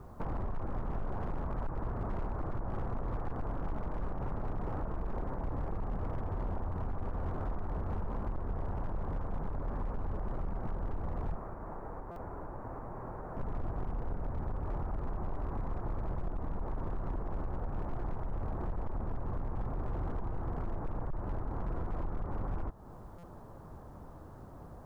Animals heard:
Ovenbird